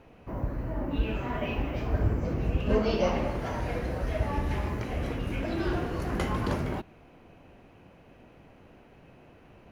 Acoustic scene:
subway station